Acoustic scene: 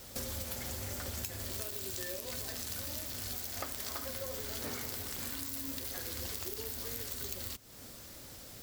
restaurant